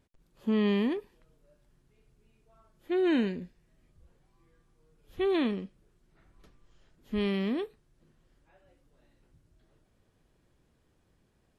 A young woman saying "hmm" and "mm-hmm" with various different inflections